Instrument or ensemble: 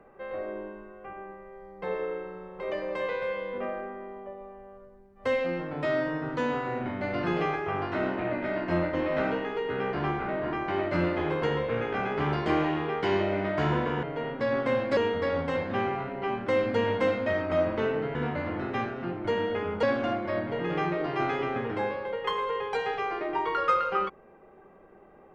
solo piano